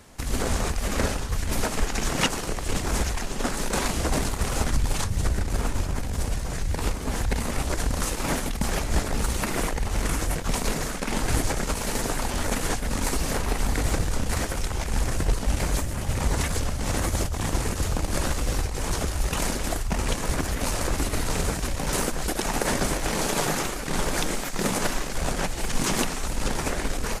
persone che camminano sulla neve
People walking on fresh snow